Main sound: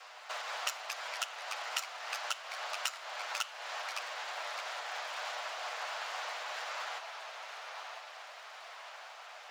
valve